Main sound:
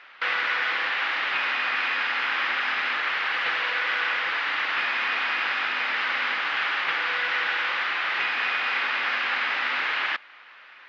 slide rail